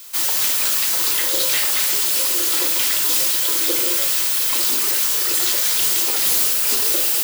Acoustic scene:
restroom